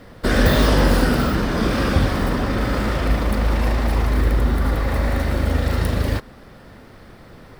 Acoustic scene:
residential area